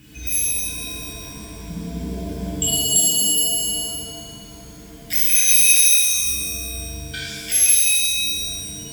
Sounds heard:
bicycle bell, alarm, bicycle, vehicle, bell